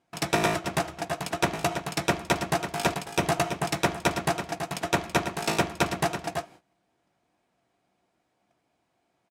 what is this
StaplerAmen160bpm lol(by yewbic).REMIX 01
REMIX : StaplerAmen160bpm_lol by yewbic with VST SLICEX + reverb FL studio
beat, loop